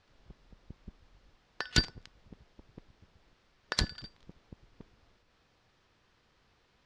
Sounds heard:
fire